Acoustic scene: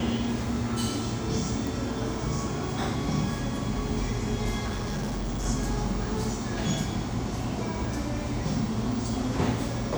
cafe